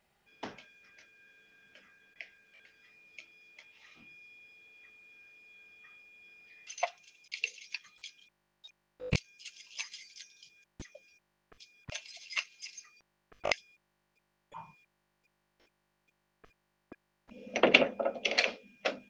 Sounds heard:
door open close, footsteps, keychain